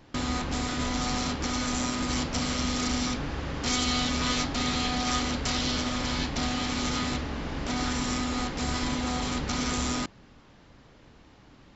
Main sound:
slide rail